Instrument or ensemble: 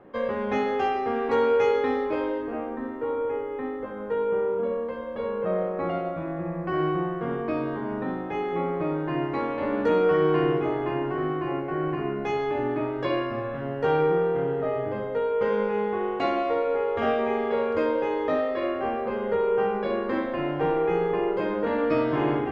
solo piano